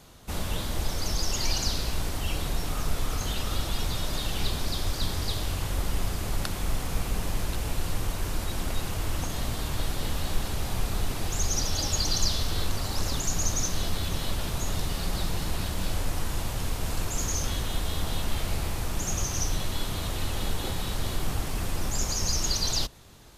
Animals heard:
American Crow, Black-capped Chickadee, Chestnut-sided Warbler, Indigo Bunting, Ovenbird